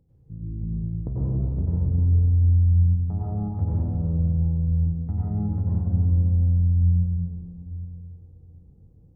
Dark loops 102 bass wet version 3 60 bpm
This sound can be combined with other sounds in the pack. Otherwise, it is well usable up to 60 bpm.
60, 60bpm, bass, bpm, dark, loop, loops, piano